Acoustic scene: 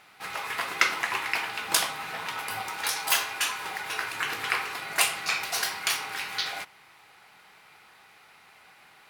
restroom